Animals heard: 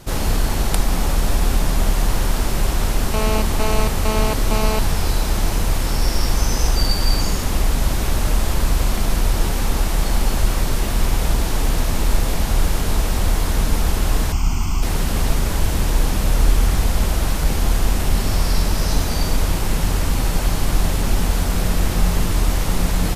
Black-throated Blue Warbler, Black-throated Green Warbler